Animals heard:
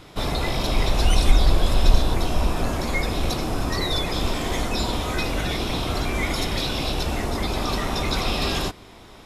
Common Grackle, Red-winged Blackbird